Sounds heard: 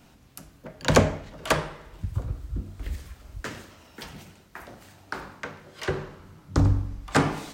door open close, footsteps